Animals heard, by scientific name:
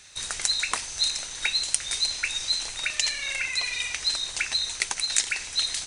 Leptodactylus podicipinus, Physalaemus albonotatus